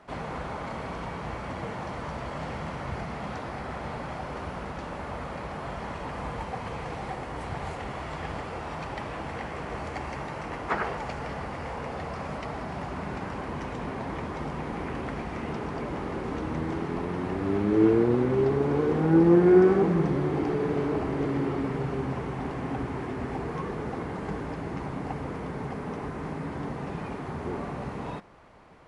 Urban street sounds taken outside my window on the 17th floor, recorded with a Sony Cyber Shot HX-9 camera.